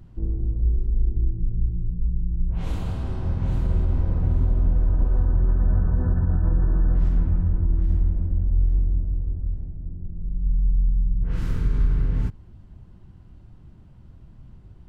Drone horror music #1
ambiance, Ambience, Ambient, Atmosphere, Creepy, Dark, Dreamscape, Drone, Eerie, Evil, Ghost, Horror, Scary, Sound-Design, Spooky, Strange, Wave, Wind